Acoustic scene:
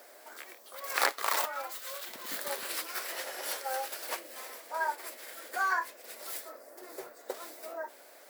kitchen